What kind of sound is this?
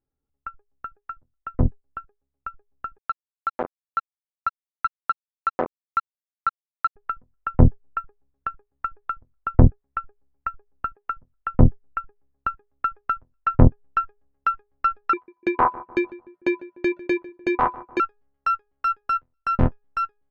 Some recordings using my modular synth (with Mungo W0 in the core)
Mungo, Synth, Analog, Modular, W0